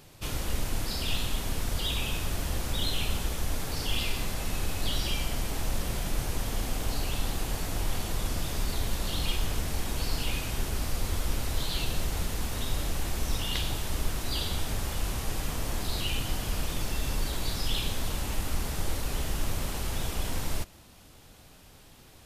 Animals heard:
Hermit Thrush, Red-eyed Vireo